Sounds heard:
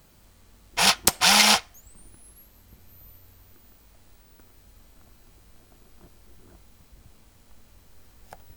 camera, mechanisms